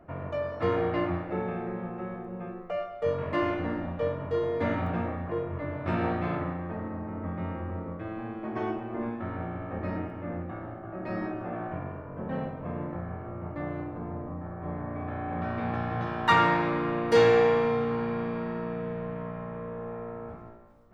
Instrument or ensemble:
solo piano